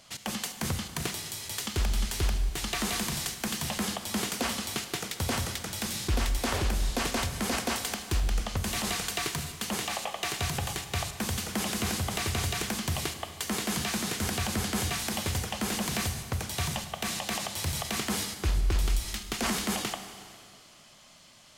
Devine Kids Lucille break
Lucille is chillin
in the lounge. She has been untainted and is still a virgin to mega
processing, you can slice and mash these beats as you want too. She is
also a child of the mathematical Equation 3.14 (Pi)
breakbeat, battery, idm, glitch, amen, breakcore